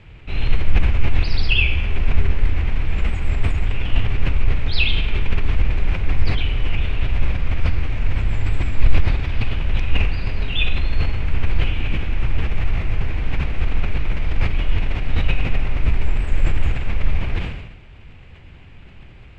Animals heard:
Bay-breasted Warbler, Blue-headed Vireo, Eastern Wood pewee, Ovenbird